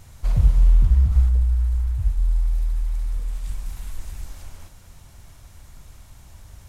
Car drive by with bass
request from jarreausauce.
Samples used:
Song clip "PAPER" by "The Beat Channel"
bass, music, car, loud, rattling, drive, by